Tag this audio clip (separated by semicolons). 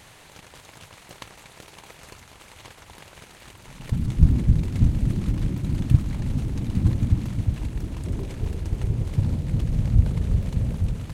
4060; Ambi; Ambiance; binaural; DPA; Florida; NAGRA-SD; reverb; sail; tent; thunder; valley